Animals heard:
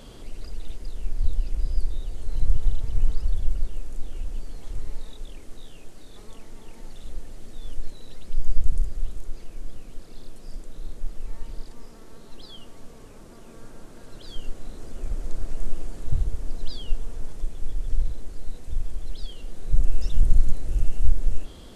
Eurasian Skylark, Hawaii Amakihi